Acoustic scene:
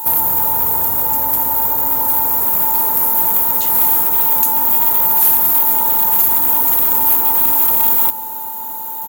bus